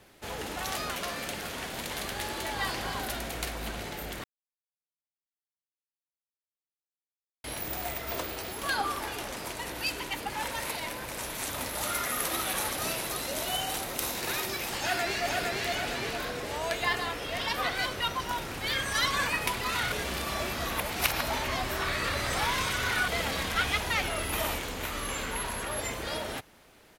playground active bright children playing with rolling planks with passing cars and spanish voices Madrid, Spain